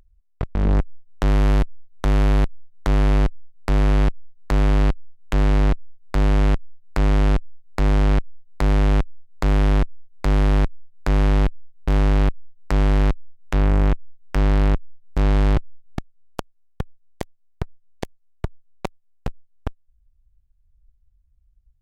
EM magnetic valve05
electromagnetic scan of a magnetic valve - on and off like a techno bassline. sounds a lot like synthesized sound.
electromagnetc, electronic, pulse, scan, synthesizer, valve